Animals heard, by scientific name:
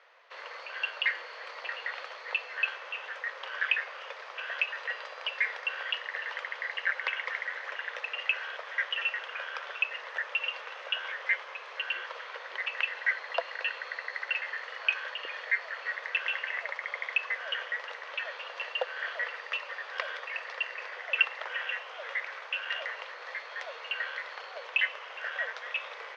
Boana bischoffi, Elachistocleis bicolor, Leptodactylus latrans, Physalaemus cuvieri, Scinax perereca, Sphaenorhynchus surdus